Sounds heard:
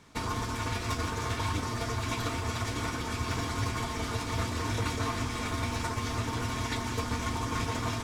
engine